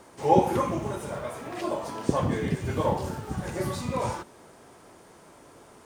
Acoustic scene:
crowded indoor